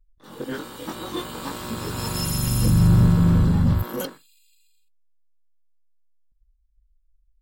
radio shudders21x
grm-tools, radio, shudder, sound-effect